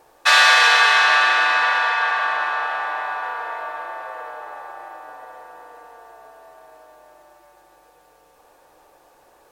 Evolver cymbal 1
metallic, smith, hihat, evolver, closed, dave, dsi